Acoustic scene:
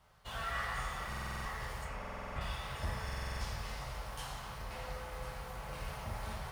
subway station